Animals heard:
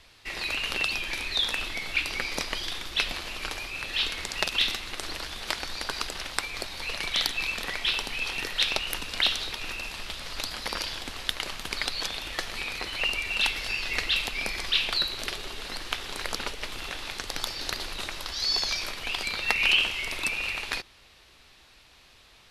Hawaii Amakihi, Omao, Red-billed Leiothrix